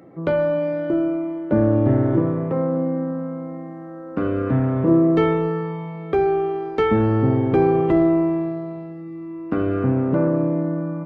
Piano pop (90bpm)
A little theme in the chords Eminor and C.
90 bpm.
Recorded with Ableton live.
Place: Iceland, Njardvik.